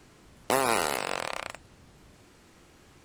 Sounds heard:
fart